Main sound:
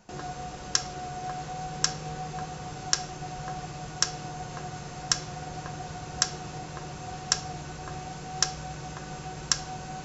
valve